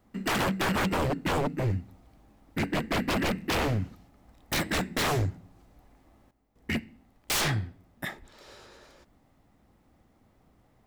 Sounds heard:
cough, respiratory sounds